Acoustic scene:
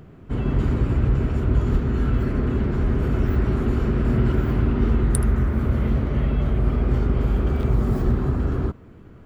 car